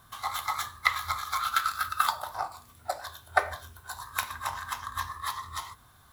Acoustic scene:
restroom